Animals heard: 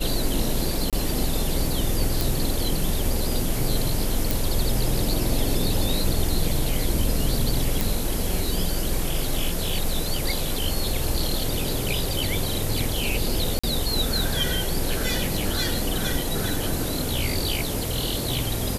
Erckel's Francolin, Eurasian Skylark